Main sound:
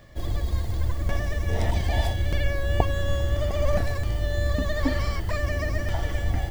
mosquito